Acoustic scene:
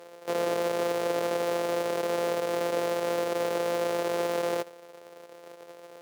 restroom